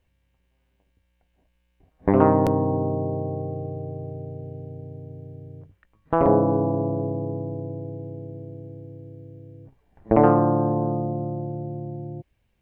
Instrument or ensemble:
electric guitar